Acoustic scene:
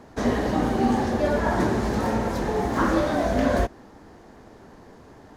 cafe